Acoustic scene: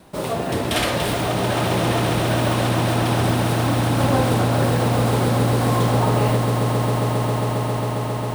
crowded indoor